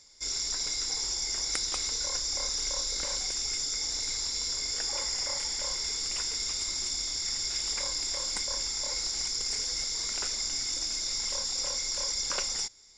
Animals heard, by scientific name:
Boana lundii